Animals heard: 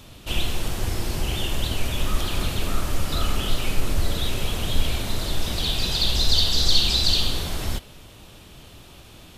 American Crow, Black-throated Green Warbler, Ovenbird, Red-eyed Vireo